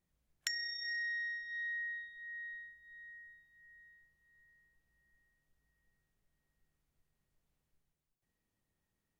Hand Bells, A#/Bb, Single
A single hand bell strike of the note A#/Bb.
An example of how you might credit is by putting this in the description/credits:
The sound was recorded using a "H1 Zoom V2 recorder" on 15th March 2016.
A, A-sharp, Bb, bells, bright, instrument, percussion, sharp, single